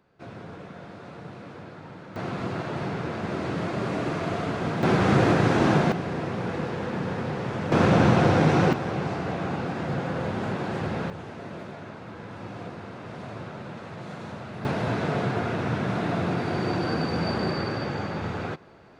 Sounds in an in-door go kart racing place.
Recorded with iPodTouch 4G. Edited with Audacity.
go-kart, slide, engine, racing, motor, automobile, tyres, tires, berlin, driving, vehicle, engines, vehicles, squeak, motors, kart, drive, race, tire, gokart, skid, fun, squeaking, skidding, go-cart